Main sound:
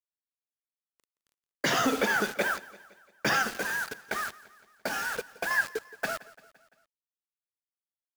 cough